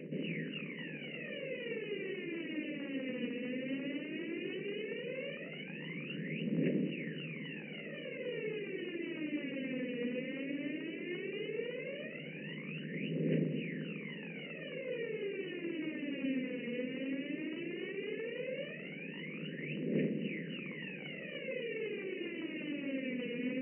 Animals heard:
White-crowned Sparrow